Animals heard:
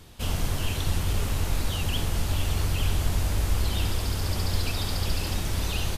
Chestnut-sided Warbler, Chipping Sparrow, Red-eyed Vireo